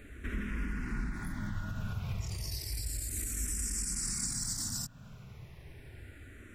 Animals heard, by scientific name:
Gomphocerippus rufus